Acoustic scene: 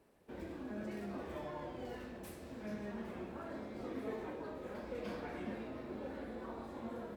crowded indoor